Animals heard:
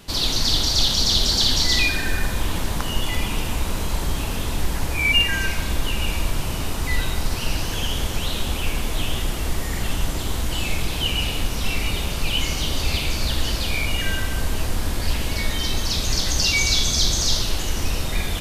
American Robin, Black-capped Chickadee, Black-throated Blue Warbler, Eastern Wood pewee, Ovenbird, Red-eyed Vireo, Rose-breasted Grosbeak, Scarlet Tanager, Wood Thrush